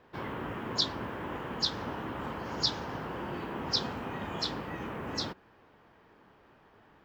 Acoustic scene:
residential area